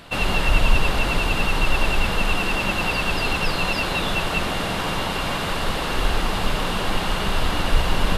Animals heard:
Cabanis's Ground-Sparrow